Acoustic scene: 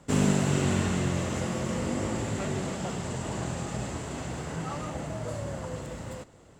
street